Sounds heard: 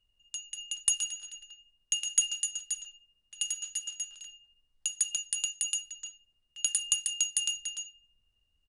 bell